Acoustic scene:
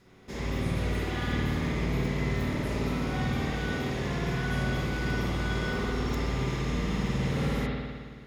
cafe